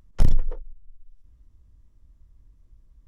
sons cotxe porta dins 2011-10-19
car, sound